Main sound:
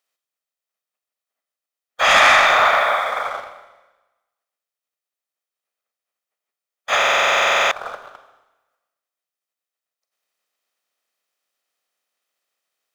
sigh